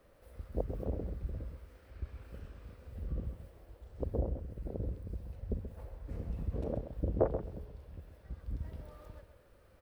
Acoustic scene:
residential area